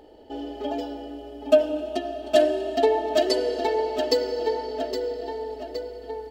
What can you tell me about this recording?
Ukulele with a boss chorus and delay pedal. Reverb added, as well as Time shift in the right channel to add stereo effect
delay, processed, ukulele